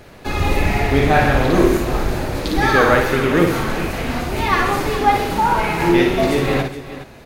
Stereo binaural recording, walking through a mall. Lots of chattering from the surrounding crowd.
crowd, murmur, stereo, binaural